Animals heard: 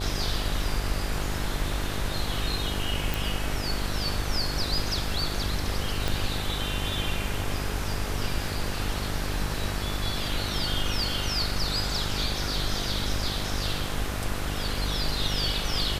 Black-capped Chickadee, Louisiana Waterthrush, Ovenbird, Veery